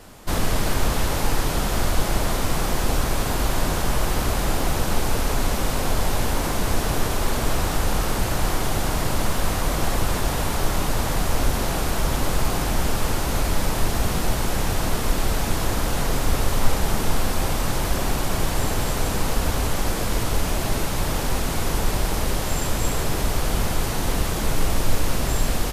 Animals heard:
Golden-crowned Kinglet